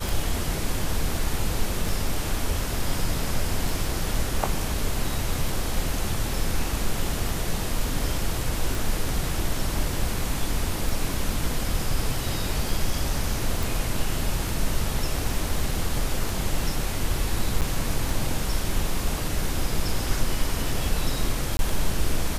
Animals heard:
Black-capped Chickadee, Black-throated Blue Warbler, Hermit Thrush, Pine Warbler